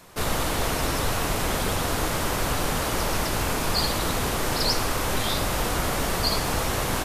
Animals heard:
Dusky Flycatcher